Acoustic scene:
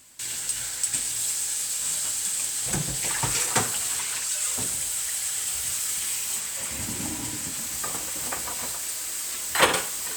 kitchen